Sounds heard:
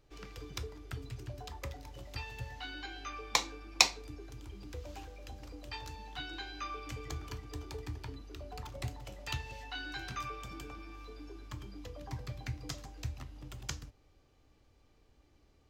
keyboard typing, light switch, phone ringing